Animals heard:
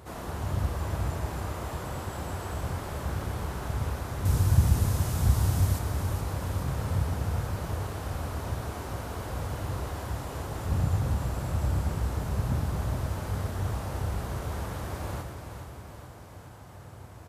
Golden-crowned Kinglet